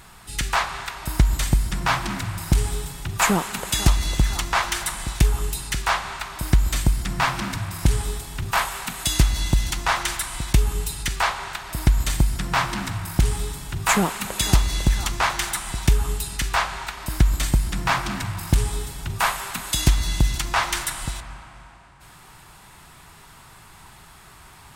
Hip hop beats vinyl
a hip hop beat oldskool sound
beat, beats, dnb, drum, drum-loop, drums, loop, percs, rhythm